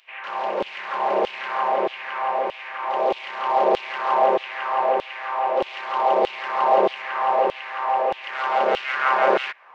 Post apocalyptic spice for your sampler made by synthesis and vivid imagination.
texture, dark, glitch, electronica, deep-pinto-persppectives, pad, noise, drone